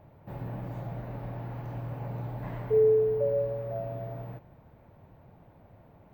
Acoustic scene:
elevator